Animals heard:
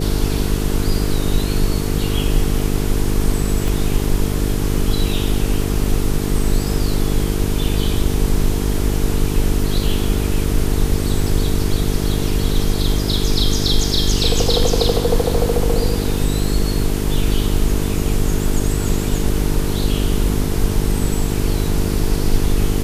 Black-and-white Warbler, Eastern Wood pewee, Ovenbird, Pileated Woodpecker, Red-eyed Vireo, Unknown